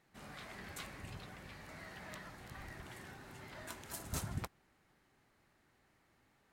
Seagulls and Rigging Sounds
Sea gulls crying calls. Wind slapping rigging against ship masts, tools running in the distance.
Recorded at Fambridge Yacht Haven, Essex using a Canon D550 camera.
power-tools, rigging, rhythm, sea, field-recording, repeat, boat, wind, song, marine, yaght, ship, slap, bird, mast, yard